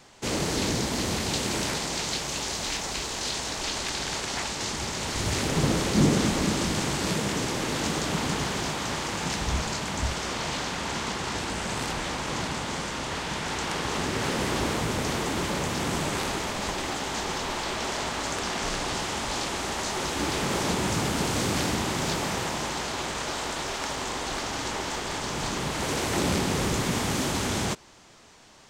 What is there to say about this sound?
A montage, originally made for a production of Shakespeare's "The Tempest" of a storm at sea. Wind, waves, thunderclaps and the sound of creaking timbers.
wind, shipwreck, creak, storm, tempest, waves, sea